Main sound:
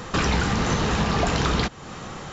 pump